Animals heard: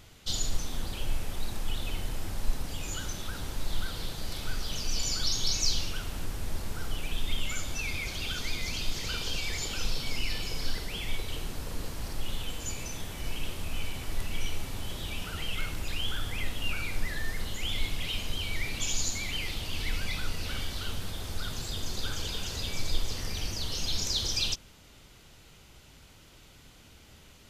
American Crow, American Robin, Black-capped Chickadee, Chestnut-sided Warbler, Ovenbird, Red-eyed Vireo, Rose-breasted Grosbeak